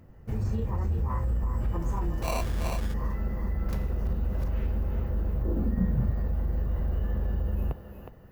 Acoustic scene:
bus